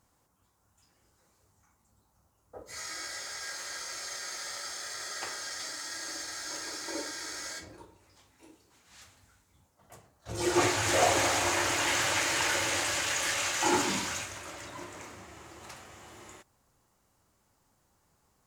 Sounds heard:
running water, toilet flushing